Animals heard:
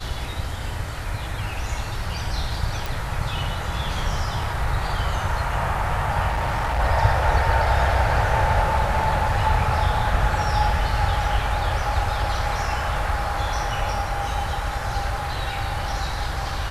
Gray Catbird